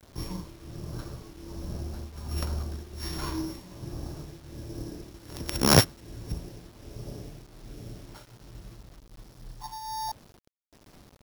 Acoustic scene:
elevator